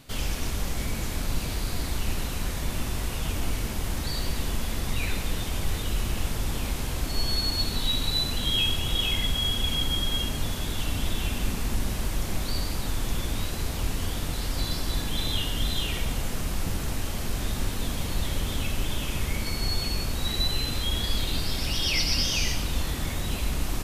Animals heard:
Black-throated Blue Warbler, Chestnut-sided Warbler, Eastern Wood pewee, Veery, White-throated Sparrow